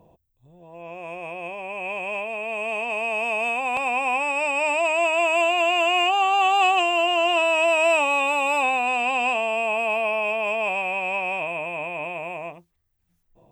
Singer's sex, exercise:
male, scales